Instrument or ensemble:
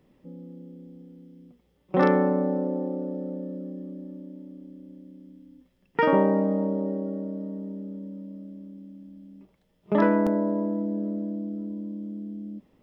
electric guitar